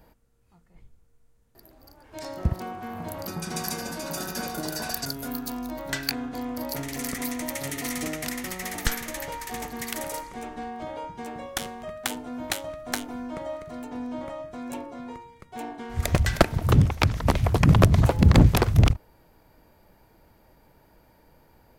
SoundScape RB JudithIria
Soundscape made by pupils at the Ramon Berenguer school, Santa Coloma, Catalunya, Spain; with sounds recorded by pupils at Humpry David, UK; Mobi and Wispelberg, Belgium.